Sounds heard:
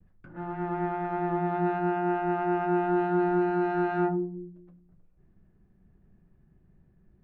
bowed string instrument, musical instrument, music